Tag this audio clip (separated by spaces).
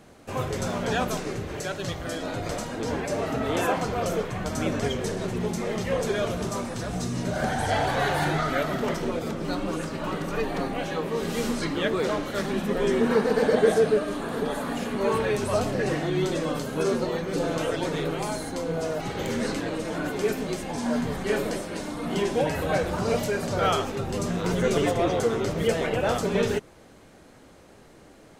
pub friends-company drink restorant eat ambient laughter background-music atmosphere russian-language 2012 party people noise speak russian-speech people-speak russian evening beer rest